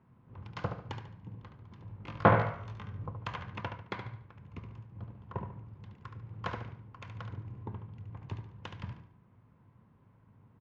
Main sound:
fire